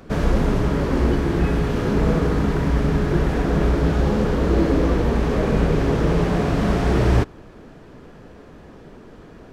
Calle desde terraza
Ambiente de calle tomado desde una terraza en el centro de la Ciudad
street, ciudad, ambiente, field-recording, city, ambience, trafico, traffic, calle